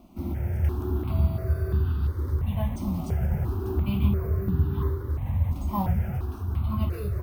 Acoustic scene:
bus